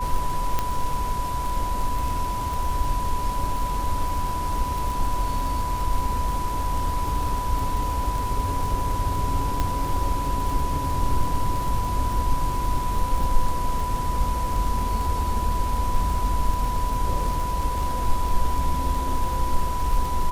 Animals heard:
Black-throated Green Warbler